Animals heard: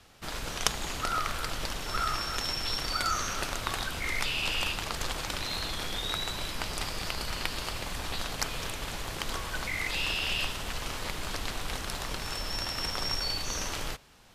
American Crow, Black-throated Green Warbler, Eastern Wood pewee, Pine Warbler, Red-winged Blackbird